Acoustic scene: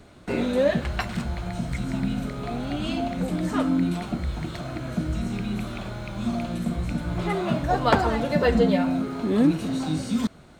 crowded indoor